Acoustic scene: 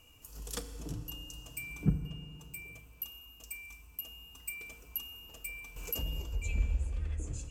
car